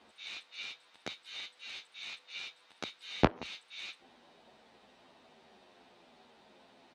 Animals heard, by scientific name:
Uromenus brevicollis